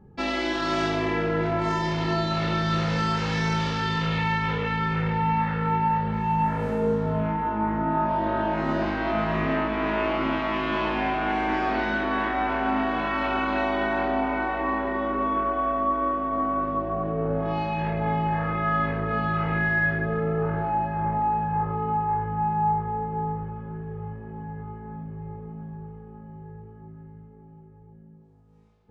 A sound generated in the software synthesizer Aalto, recorded live to disk in Logic and edited in BIAS Peak.
abstract, metallic, ominous, resonant, soundscape, synthesized